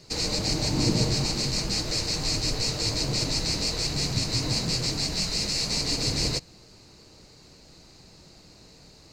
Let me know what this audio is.
Crickets day Grills Dia
cicadas, crickets, day, field-recording, insects, nature, summer